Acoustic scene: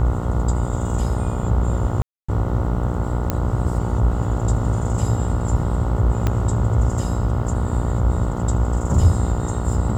car